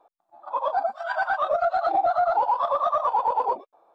The scream male_Thijs_loud_scream was processed in a home-made convolution-mixer (Max/MSP) where it was mixed with the convolution of it's own sound, but at different times.